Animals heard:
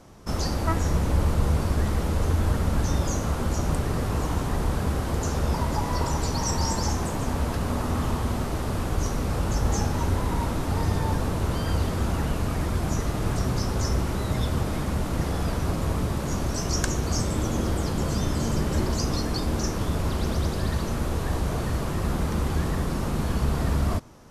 Rufous-capped Warbler